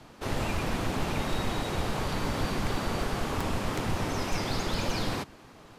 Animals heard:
American Robin, Chestnut-sided Warbler, White-throated Sparrow